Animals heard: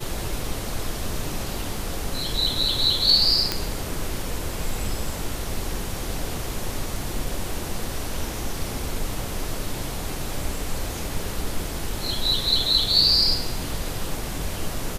Black-throated Blue Warbler